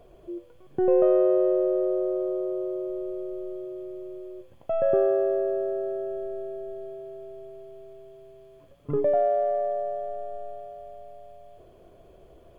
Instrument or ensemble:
electric guitar